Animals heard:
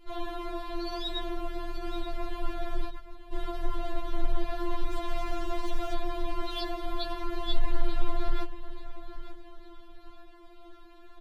Hawaii Amakihi, House Finch